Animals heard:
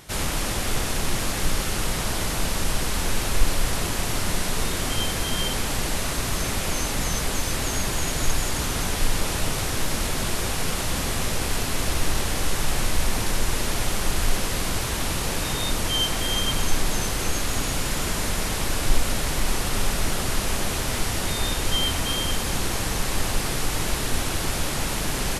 Golden-crowned Kinglet, Mountain Chickadee